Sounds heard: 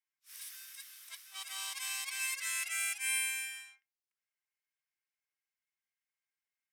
harmonica, musical instrument, music